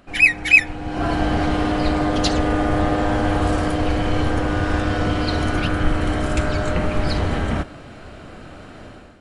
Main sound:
jackhammer